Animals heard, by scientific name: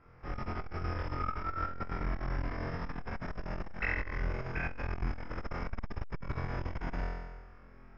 Leptodactylus podicipinus